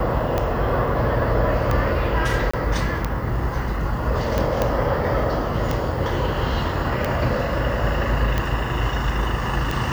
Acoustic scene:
residential area